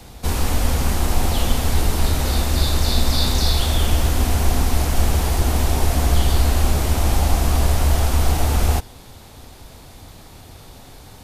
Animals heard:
Ovenbird, Red-eyed Vireo